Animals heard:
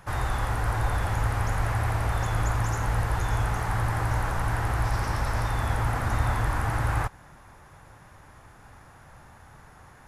Blue Jay, Northern Cardinal